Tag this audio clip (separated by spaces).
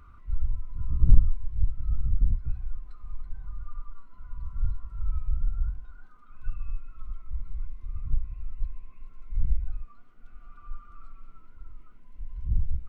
quiberon wind